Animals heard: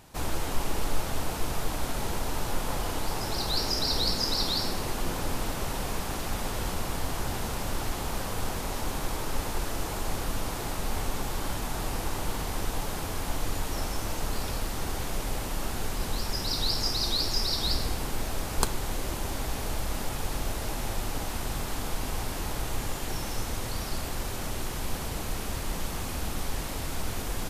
Brown Creeper, Common Yellowthroat